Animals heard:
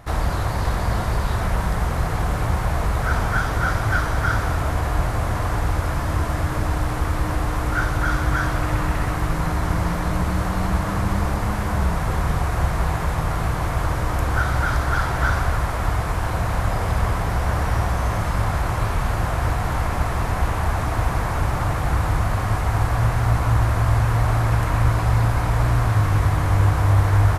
American Crow